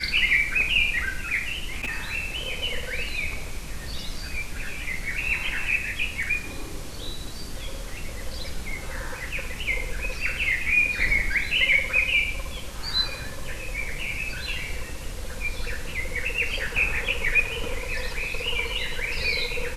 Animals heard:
Hawaii Akepa, Hawaii Creeper, Red-billed Leiothrix